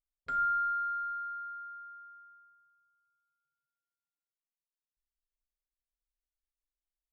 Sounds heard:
keyboard (musical), musical instrument, music